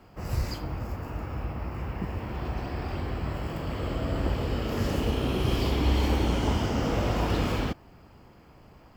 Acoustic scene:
street